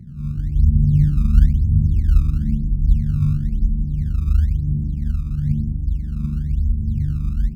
Dark Sci-Fi Wind
Short dark noise background for sci-fi hallways, space ships, etc.
wind, dark, synth, sci-fi, atmosphere